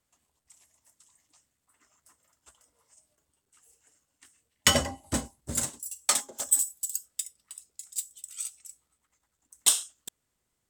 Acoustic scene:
kitchen